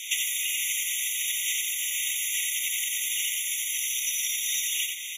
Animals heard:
Chestnut-sided Warbler